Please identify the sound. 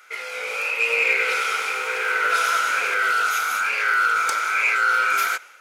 Rope-spun flying tops recorded in Lu Xun Park, Shanghai China, 2010
china, chinese, field-recording, fly, flying, game, gyrate, lu-xun, park, play, rope, shanghai, spin, spinning, spinning-top, spun, top, twirl, whirl